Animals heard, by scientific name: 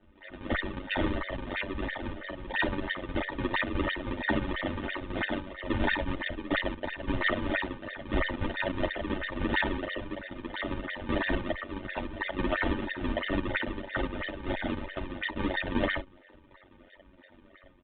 Boana bischoffi, Sphaenorhynchus surdus